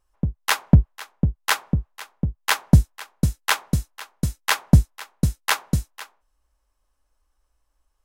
Simple drumloop. I'm often looking for simple 909 drum loops.
Clip starts with 8 drumbeats, then 8 claps added and at last 8 closed high hats added.
Only adjustments are velocity changes.